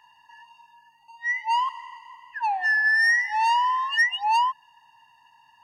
Sine waves with echo on Kaoss Pad made to sound like whales.
Kaoss, Sine, Whalesong